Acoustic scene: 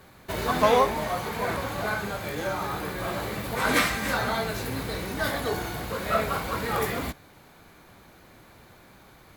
crowded indoor